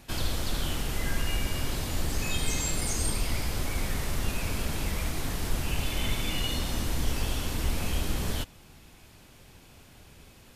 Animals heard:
Blackburnian Warbler, Ovenbird, Rose-breasted Grosbeak, Scarlet Tanager, Wood Thrush